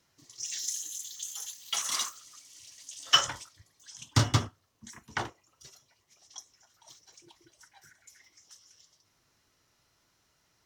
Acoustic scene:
kitchen